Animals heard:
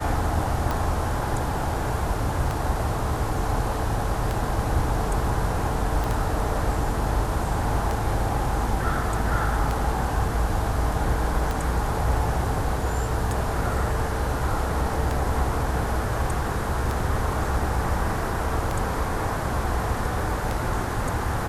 American Crow